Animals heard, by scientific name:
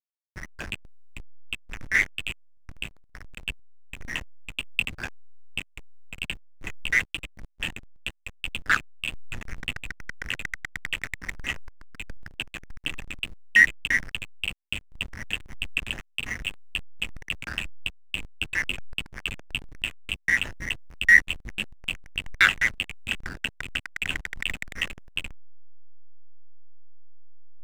Boana bischoffi, Leptodactylus latrans, Sphaenorhynchus surdus